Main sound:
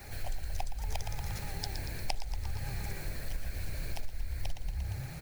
mosquito